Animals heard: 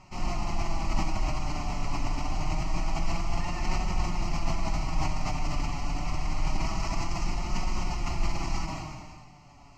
Blue Jay